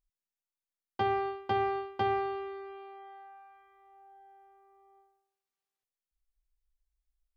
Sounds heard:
piano, keyboard (musical), musical instrument, music